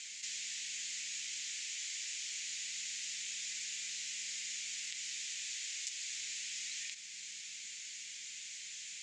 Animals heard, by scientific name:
Poecilimon zwicki